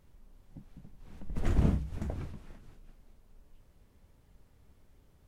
Jumping into bed 3-01.R
Falling into bed
bed, hit, jump